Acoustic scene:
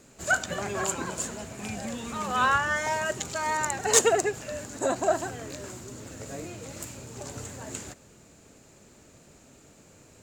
park